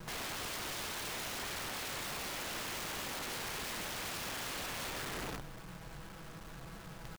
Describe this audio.
juice fridge
This is the sound of the juice refrigerator at the CoHo, a cafe at Stanford University.